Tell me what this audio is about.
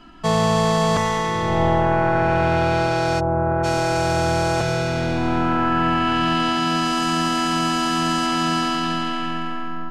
Pad rich
A short rich pad sample made using organic in Linux Multimedia Studio
lmms, linux, pad, multimedia, studio, organic, rich